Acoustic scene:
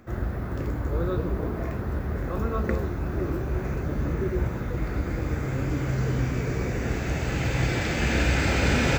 residential area